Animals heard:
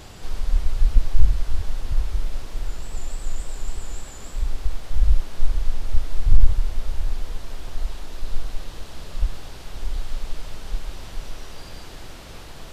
Black-and-white Warbler, Black-throated Green Warbler